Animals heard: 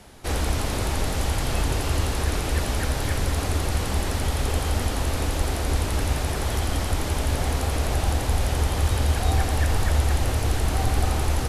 American Robin